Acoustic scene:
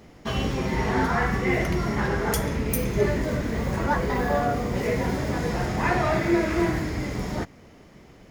crowded indoor